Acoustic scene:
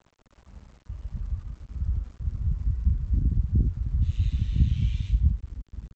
residential area